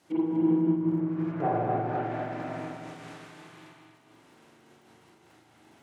Voice reverbs. Primo EM172 capsules inside widscreens, FEL Microphone Amplifier BMA2, PCM-M10 recorder. Recorded inside an old cistern of the Regina Castle (Badajoz Province, S Spain)
basement, cave, cistern, dungeon, echo, field-recording, hall, male, reecho, reverb, reverberation, tunnel, underground, voice